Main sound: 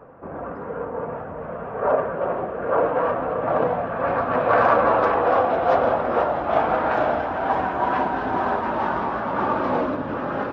airplane